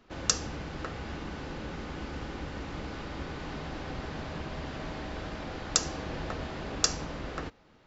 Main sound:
valve